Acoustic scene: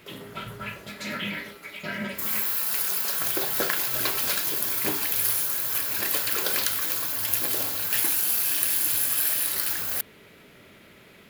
restroom